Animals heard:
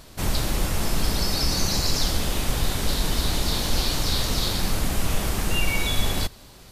Chestnut-sided Warbler, Ovenbird, Wood Thrush